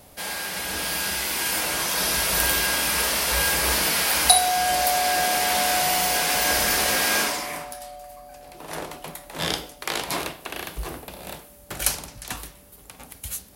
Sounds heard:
bell ringing, door open close, footsteps, vacuum cleaner